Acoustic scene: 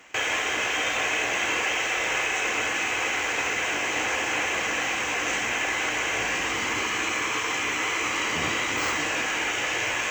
subway